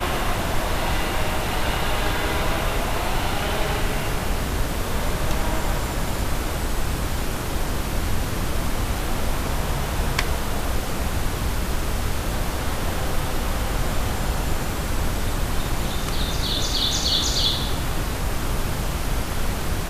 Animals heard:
Golden-crowned Kinglet, Ovenbird